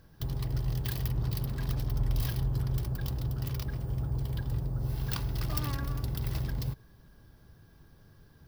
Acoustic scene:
car